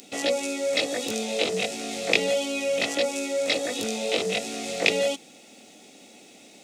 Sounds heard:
guitar, plucked string instrument, musical instrument, music